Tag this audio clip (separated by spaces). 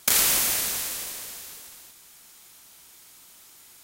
convolution reverb ir impulse response